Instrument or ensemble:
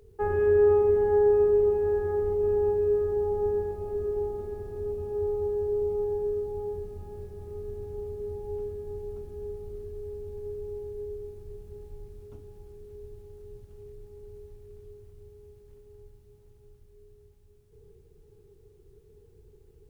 grand piano